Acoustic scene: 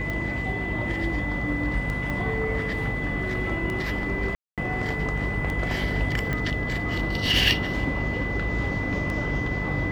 crowded indoor